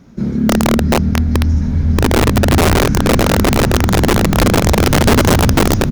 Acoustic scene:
street